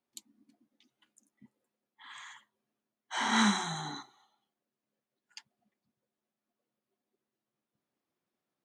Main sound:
sigh